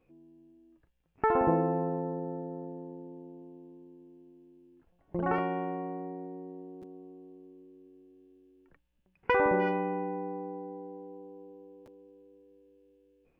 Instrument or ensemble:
electric guitar